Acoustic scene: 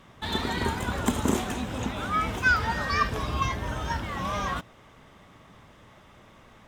park